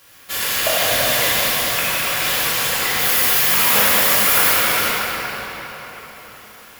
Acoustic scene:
restroom